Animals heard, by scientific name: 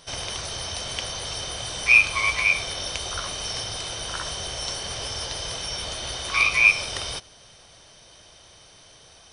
Boana albomarginata, Phyllomedusa distincta